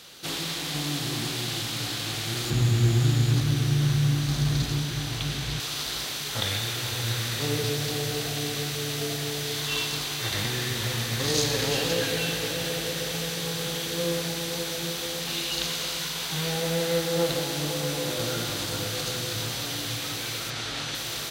Content warning
Experimental aalap in Indian music. Sound is recorded on simple mobile phone during practice
sound, Swar, Vocal, Classical, reverb, effect, soundeffect, 4x4-Records, aalap, J-Lee, Music, Hindustani, Indian, FX, sound-effect